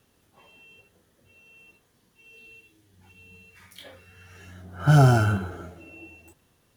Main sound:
sigh